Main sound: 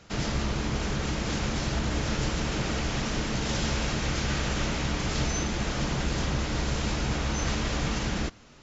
fan